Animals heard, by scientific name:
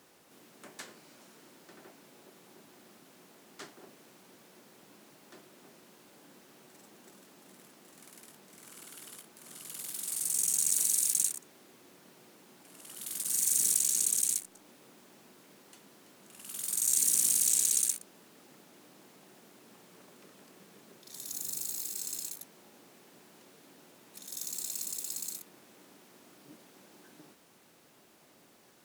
Chorthippus eisentrauti